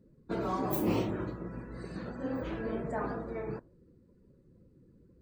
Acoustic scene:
cafe